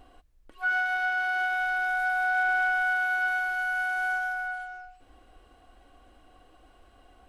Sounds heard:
wind instrument and woodwind instrument, musical instrument, music